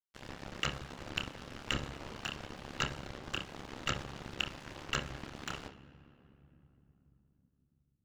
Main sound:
valve